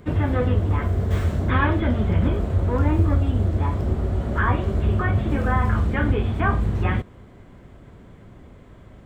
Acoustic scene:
bus